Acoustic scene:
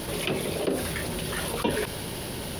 kitchen